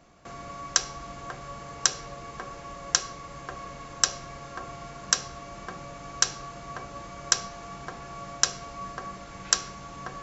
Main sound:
valve